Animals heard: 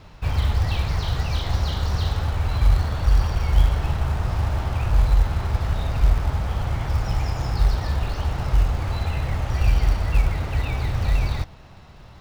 Eastern Towhee, Northern Cardinal, Ovenbird, Yellow Warbler